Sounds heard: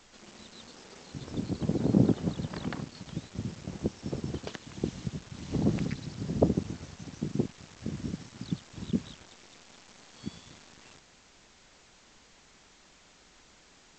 bird vocalization and bird call and bird song, bird, wild animals, animal